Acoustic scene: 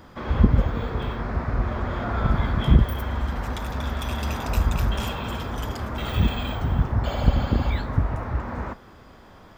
residential area